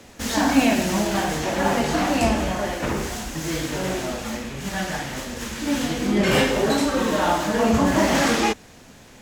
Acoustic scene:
crowded indoor